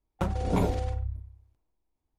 powerup shield
games, sounds, video, game